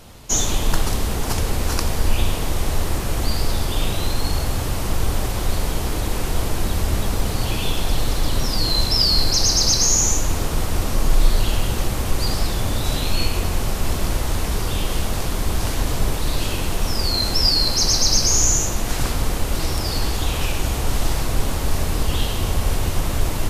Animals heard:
Black-throated Blue Warbler, Eastern Wood pewee, Red-eyed Vireo